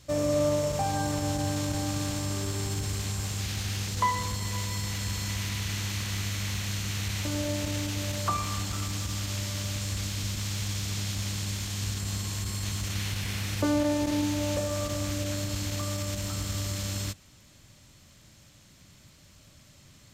s piano to tape
Some piano notes recorded to a bad tape with Panasonic RQ-A220 player/recorder/radio.
piano, cassette, noise, lo-fi